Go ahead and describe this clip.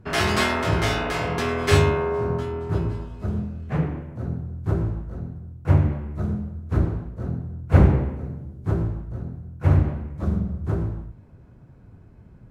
Jaws of life
Let's make this world a better place together. USe this for WHATEVER I don't care!!!!
This sounds kind of like jaws with some strings undertones... no idea what to do with this thing. TAG! you're it.
Let's turn the volume up to 11!!!! Let's all be rockstars together. :) Sounds fun, right?